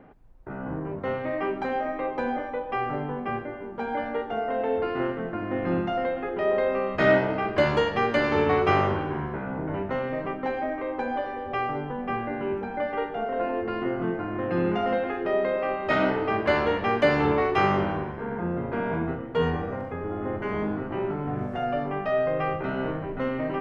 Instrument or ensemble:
solo piano